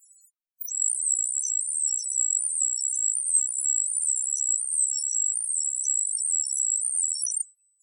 Angel Fly Fish Reel Medium Wind 1
Hardy Angel Fly Fishing Reel winding in line medium speed
clicking, fishing, fly